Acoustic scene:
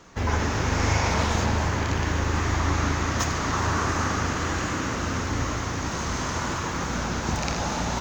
street